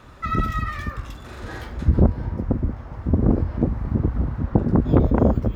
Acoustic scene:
residential area